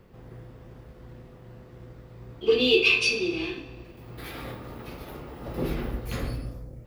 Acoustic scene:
elevator